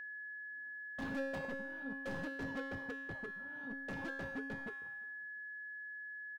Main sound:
cough